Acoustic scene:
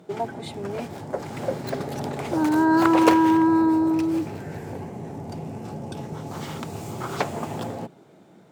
car